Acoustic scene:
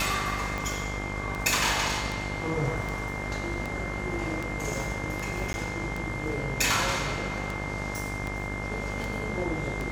subway station